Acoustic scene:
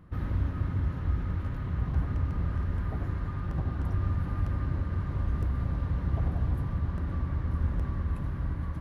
car